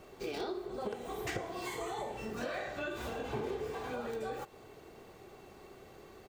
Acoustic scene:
cafe